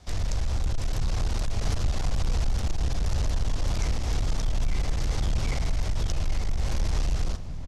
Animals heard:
Northern Cardinal